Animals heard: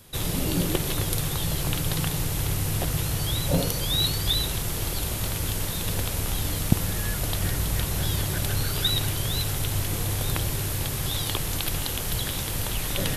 Erckel's Francolin, Hawaii Amakihi